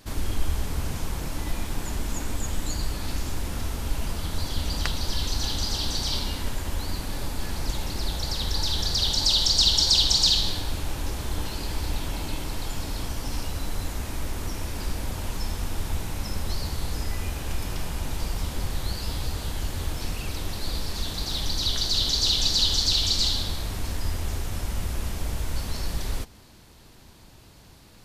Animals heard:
Black-and-white Warbler, Black-throated Green Warbler, Eastern Phoebe, Ovenbird